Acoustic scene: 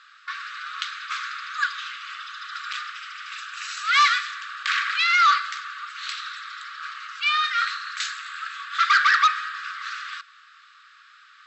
park